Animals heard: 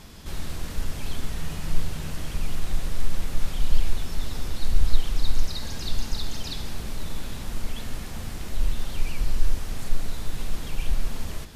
Ovenbird, Red-eyed Vireo